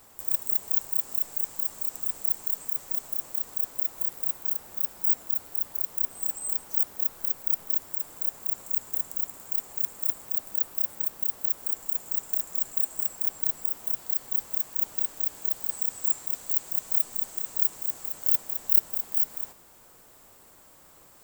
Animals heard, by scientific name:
Metrioptera brachyptera